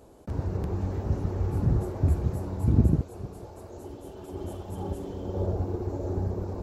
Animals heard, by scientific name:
Yoyetta celis